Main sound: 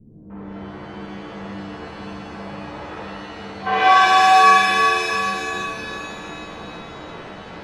bell